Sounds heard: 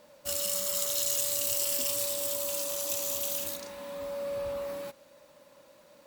running water, vacuum cleaner